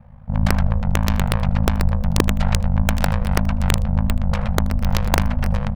Drones and sequences made by using DSI Tetra and Marantz recorder.
Tetra, Synth, Analog